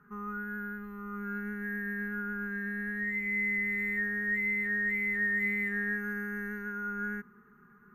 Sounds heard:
singing, human voice